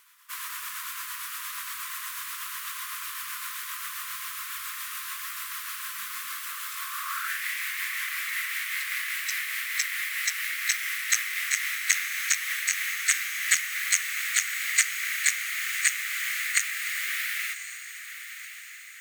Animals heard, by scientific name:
Eupholidoptera smyrnensis